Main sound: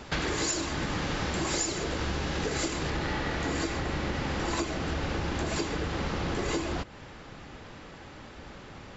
slide rail